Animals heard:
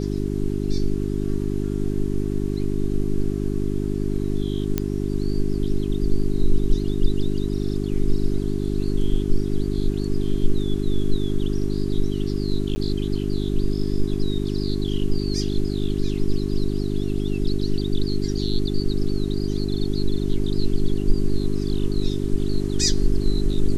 Eurasian Skylark, Hawaii Amakihi